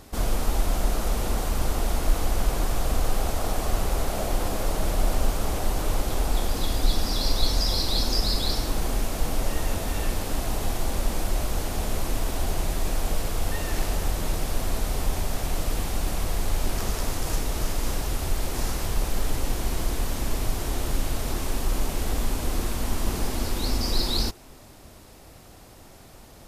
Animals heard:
Blue Jay, Common Yellowthroat, Ovenbird